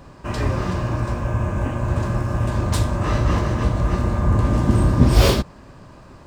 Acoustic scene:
subway